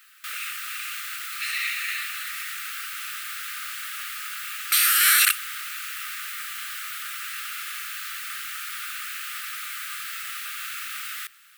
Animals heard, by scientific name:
Poecilimon sanctipauli